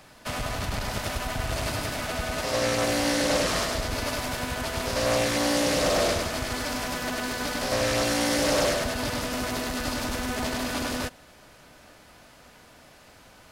The sounds in this clip from Boise are hard to make a good record on. Our friend in Boise guess that this is about a spaceship that communicates with a beacon millions kilometers from our planet. The purpose may be navigation coordinates to find our little planet?
fantasy, sound, beacon, Space, communication, spaceship, aliens, design